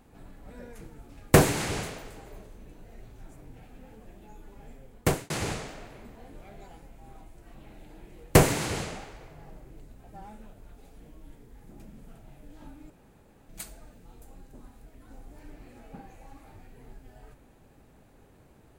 Version with parallel compression - for the extra Drama ;-) !
Recording of the tourist shooting range at the Cu Chi Tunnels, former hideout and supply system of the Vietcong Guerilla. Located north of Ho Chi Minh City / Vietnam.
Sounds of real rounds of AK47, M16, M60 and some other guns I can't specify.
Fun fact: one bullet is about 1.65$ (less for the small guns, more for the bigger ones), so in this recording, approximately 230$ were blown into the air ;-)
Date / Time: 2017, Jan. 09 / 12h43m